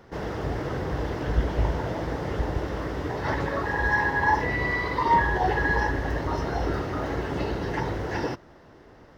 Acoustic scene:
subway